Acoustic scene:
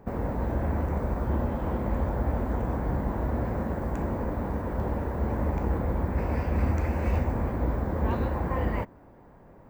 park